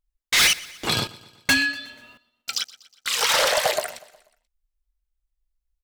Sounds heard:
liquid